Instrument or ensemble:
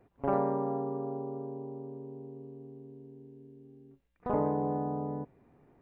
electric guitar